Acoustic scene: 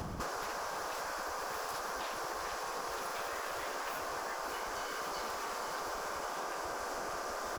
subway